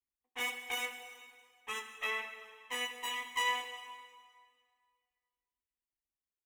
Modern Roots Reggae 14 090 Bmin A Samples